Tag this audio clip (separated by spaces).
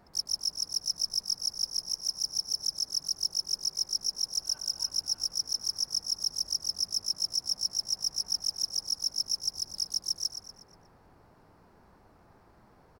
recording atmophere soundscape field ambience ambient general-noise